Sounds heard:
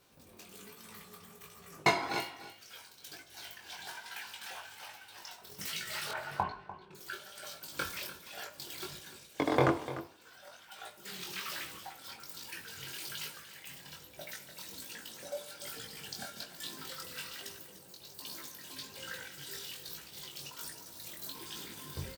cutlery dishes, phone ringing, running water